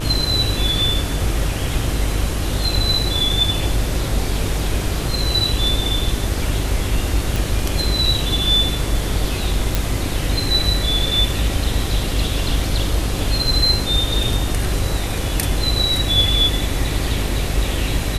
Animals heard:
Black-capped Chickadee, Northern Cardinal, Ovenbird